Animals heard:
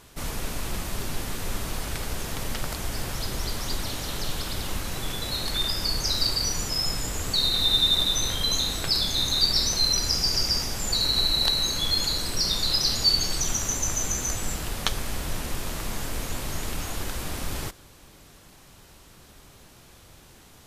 Black-and-white Warbler, Northern Waterthrush, Winter Wren